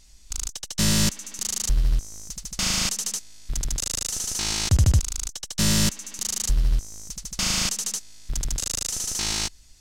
glitch stutter loop 200BPM
A quick glitch sound I made.
200, beat, bpm, glitch, gross, loop, stutter